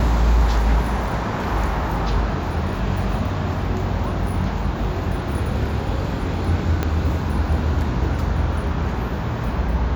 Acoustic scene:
street